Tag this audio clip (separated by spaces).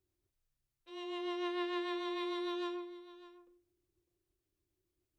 good-sounds neumann-U87 violin